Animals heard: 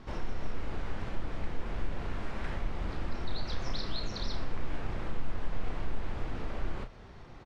Canada Warbler, Winter Wren